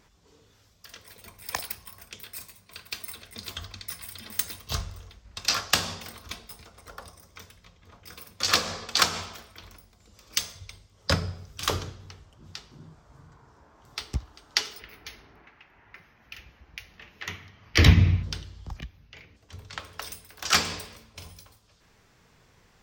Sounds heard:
door open close, keychain